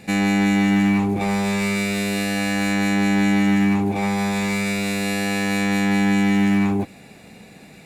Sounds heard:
engine